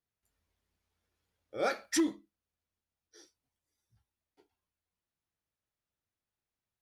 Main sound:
sneeze